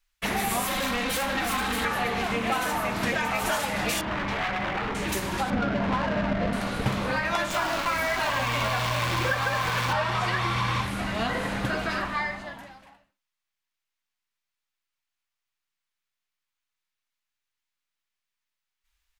som ambiente do starbucks (cafeteria)